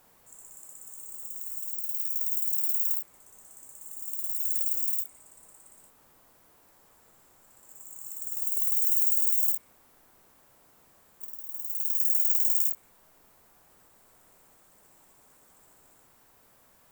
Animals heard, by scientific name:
Chorthippus biguttulus